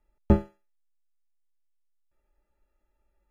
Simple Beam Click Sound
UI sound effect. On an ongoing basis more will be added here
And I'll batch upload here every so often.